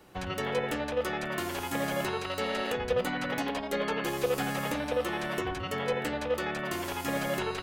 envlving etude 7
glitch, noise, electronic, classic, classical